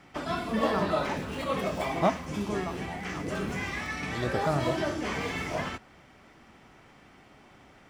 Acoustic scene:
restaurant